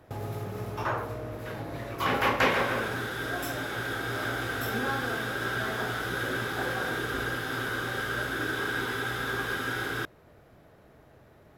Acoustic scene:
cafe